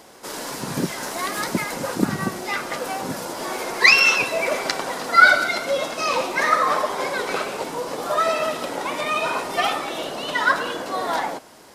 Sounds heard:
human group actions